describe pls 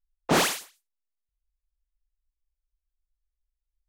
Bouncing Power Up 1 3
In-game power-up type sound made using a vintage Yamaha PSR-36 synthetizer. Processed in DAW with various effects and sound design techniques.
Sound, Video, Up, Game